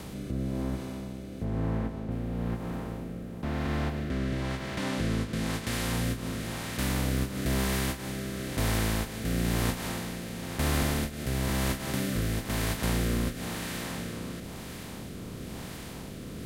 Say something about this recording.
INTRO Dance 02
Intro for a song, dance, electro style.
Made with FL Studio, Sytrus VST and more.
trance, dance, techno